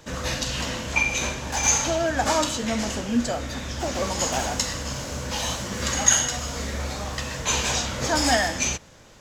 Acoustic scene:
restaurant